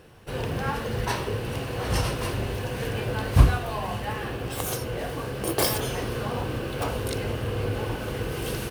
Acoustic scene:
restaurant